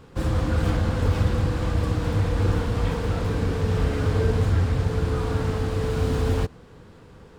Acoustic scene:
bus